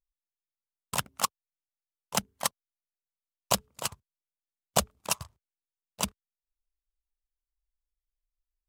OFFICE SELF INKING STAMP ON PAPER 01
Self inking stamp pressing down on paper with various strength and speed.